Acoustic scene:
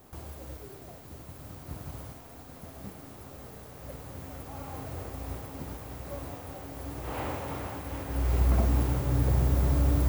residential area